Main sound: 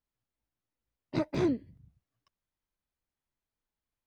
throat clearing